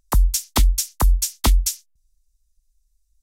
TR LOOP 0305
loop psy psy-trance psytrance trance goatrance goa-trance goa
goatrance, loop, psy, psy-trance, psytrance